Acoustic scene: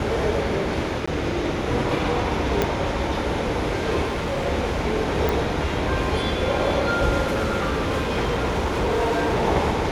subway station